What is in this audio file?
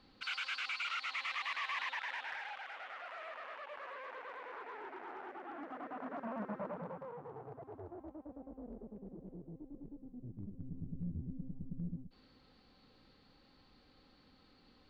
Harsh, distorted dropping filter sweep from a Clavia Nord Modular synth.
bleep, clavia, distorted, drop, filter, fx, harsh, modular, sweep